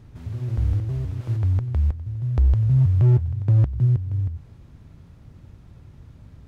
Micron Flute 3
Alesis Micron Stuff, The Hi Tones are Kewl.
ambient, bass, chords, electro, leftfield